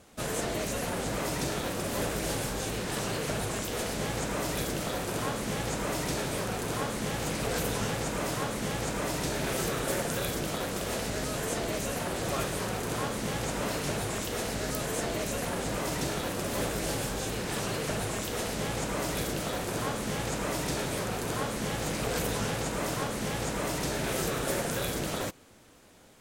crowd int show movement walla murmur active whispers no steps nice smooth detailed sweetener
recorded with Sony PCM-D50, Tascam DAP1 DAT with AT835 stereo mic, or Zoom H2